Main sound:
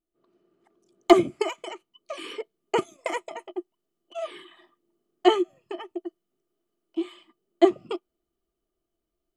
laughter